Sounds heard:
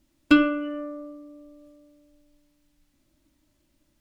plucked string instrument, musical instrument, music